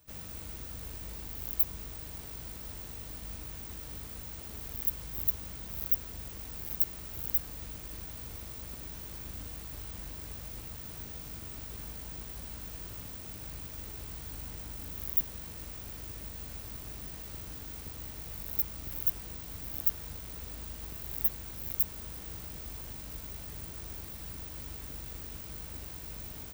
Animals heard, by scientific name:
Poecilimon nobilis